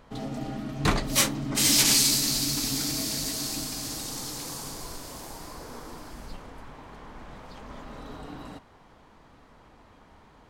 Urinal spacecapsule
A peculiar futuristic urinal "space pod" in a park in Oslo. The dim lights turn on just after the automatic doors isolate you from the outside, and you are greeted with a small room with sprinklers on the wall to urinate on. After a few moments the pod decides you're done and turns on the faucet; first with soapy water then clean water, after which you get a moment of warm air from the hand dryer.
To open the doors you push a button which also turns off the lights, leaving you in the dark for a short moment until the doors let in enough light to see, and you step back out in the real world.
blower, field-recording, flushing, hand-wash, surreal, water